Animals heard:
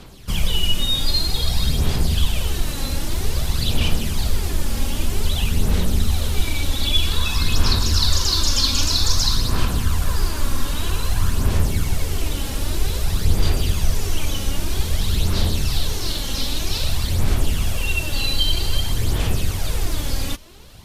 Eastern Wood pewee, Hermit Thrush, Ovenbird, Red-eyed Vireo, Yellow-bellied Sapsucker